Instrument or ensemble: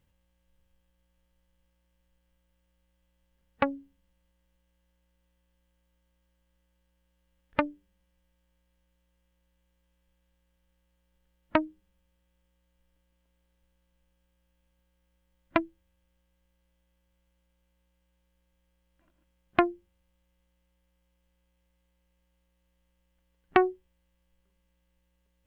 electric guitar